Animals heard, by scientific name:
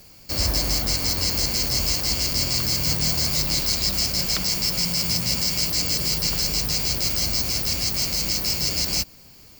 Cicada orni